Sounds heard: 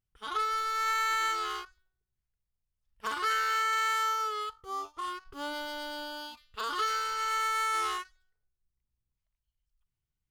harmonica, musical instrument, music